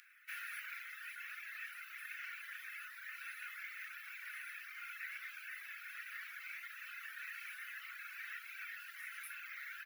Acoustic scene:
elevator